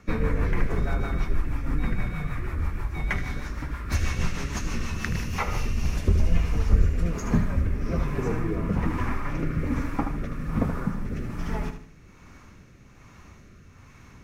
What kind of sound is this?
Recorded on bus 70 at Király street, Budapest.